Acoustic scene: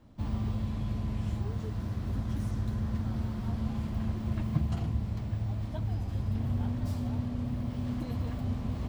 bus